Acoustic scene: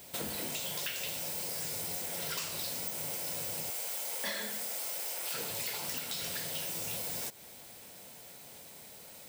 restroom